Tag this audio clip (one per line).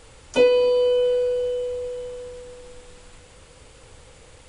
Notes
Piano